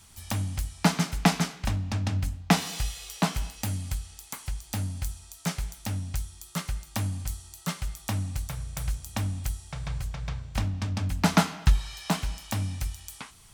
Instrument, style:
drum kit, afrocuban